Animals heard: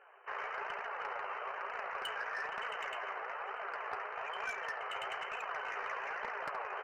Apapane, Iiwi